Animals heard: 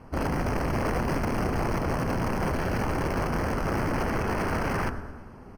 Blue-headed Vireo, Hermit Thrush